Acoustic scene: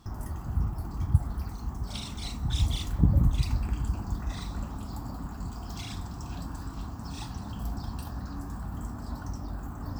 park